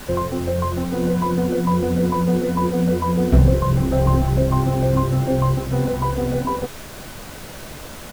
Extract of "Aurora" Piano ambiance sound.
Synths:Ableton live,Silenth1,kontakt,masive.